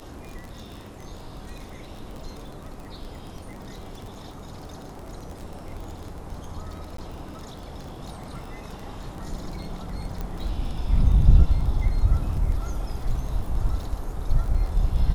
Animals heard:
Canada Goose, unidentified bird